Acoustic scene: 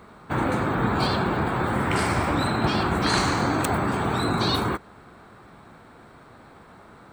park